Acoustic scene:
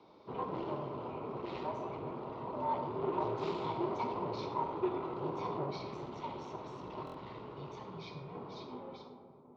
bus